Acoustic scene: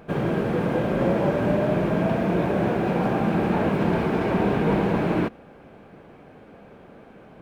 subway